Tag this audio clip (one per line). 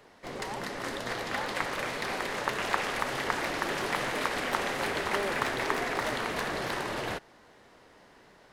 loud
performance
clap
polite
cheer
show
cheers
audience
people
foley
crowd
applause
theater